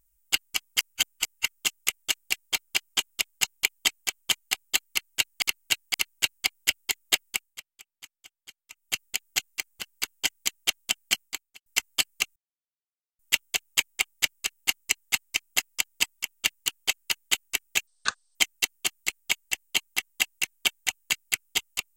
Ticking Timer 25 Sec
Ticking Timer
If you enjoyed the sound, please STAR, COMMENT, SPREAD THE WORD!🗣 It really helps!